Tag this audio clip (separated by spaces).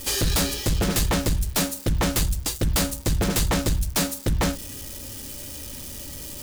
100 percussion beat loop metal jazz brake bpm drum rock real